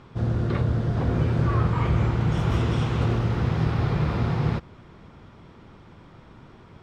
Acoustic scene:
subway